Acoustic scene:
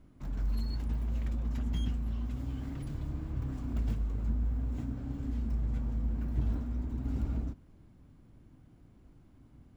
bus